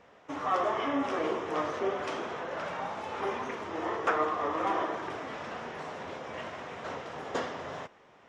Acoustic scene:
subway station